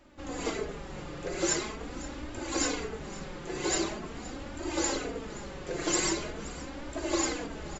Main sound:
slide rail